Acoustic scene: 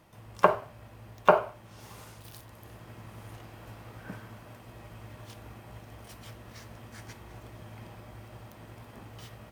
kitchen